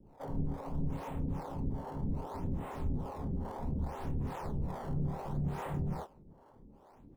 Foley recording of the interior of a bus driving between Gwangju and Mokpo, South Korea. Recorded near the back of the bus, lots of engine noise, some radio can be heard (Korean), slight peak compression.